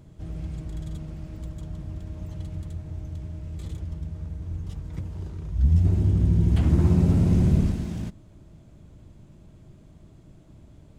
1950 Ford Mercury interior ignition and cruise with revs
Recorded on Zoom H4N with Rode NTG-3.
The sound a vintage 1950 Ford Mercury car with v8 engine cruising and revving recorded from inside. Occasional voices towards the end.
50s, cruise, rev, car, engine, drive-by, drive, mercury, ignition, 1950, auto, ford, start, vehicle, vintage, v8, hotrod, automobile